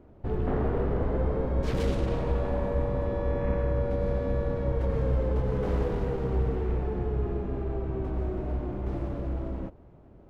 Air Raid Soundscape
raid, cater, soundscape, air, siren, bombing, attack, planes